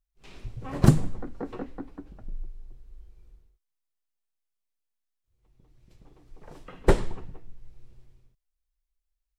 Fridge Door Open, Close
A refrigerator door opening and closing. Recorded with a Fostex FR-2 LE.
close, door, fridge, open, refrigerator